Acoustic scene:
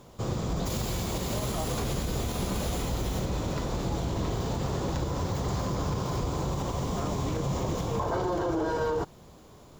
subway